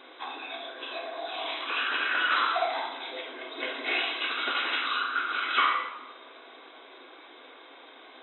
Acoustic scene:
restroom